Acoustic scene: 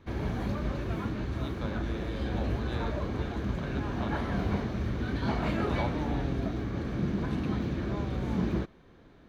subway